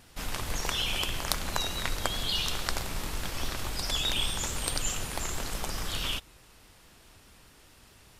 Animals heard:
Black-capped Chickadee, Blackburnian Warbler, Red-eyed Vireo